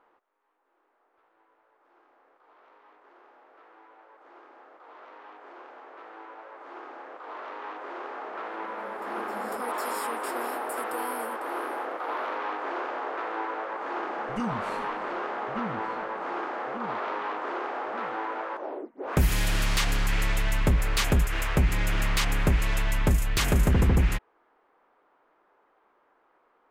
Free no profit hard trap beat.
if you advertise your song put in the title (prod.Doof)